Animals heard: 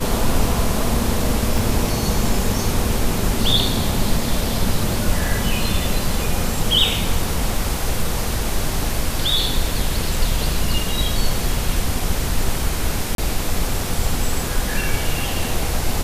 Blue-headed Vireo, Common Yellowthroat, Golden-crowned Kinglet, Hermit Thrush, Northern Parula